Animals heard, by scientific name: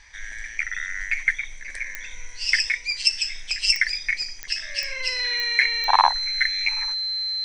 Dendropsophus minutus, Leptodactylus podicipinus, Phyllomedusa sauvagii, Physalaemus albonotatus, Pithecopus azureus